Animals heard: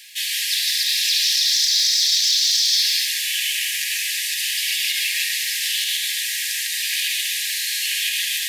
Eastern Wood pewee, Ovenbird, Red-eyed Vireo